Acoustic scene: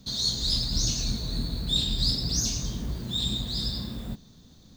park